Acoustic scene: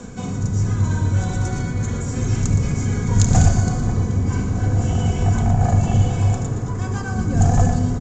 car